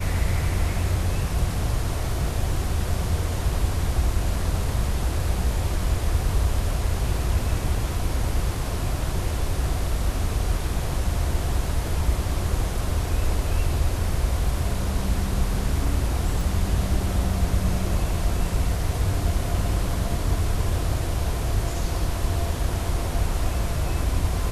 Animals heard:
Red-bellied Woodpecker